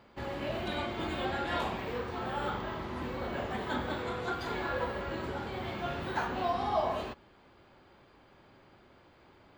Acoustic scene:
restaurant